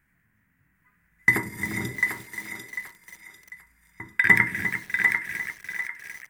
Pots 5-shoved dry
Set of 5 crockery planter pots shoved along cement. Dry recording. Foley uses.
dry, garden, crockery, foley, pots, crash